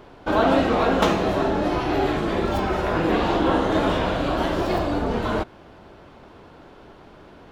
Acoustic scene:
restaurant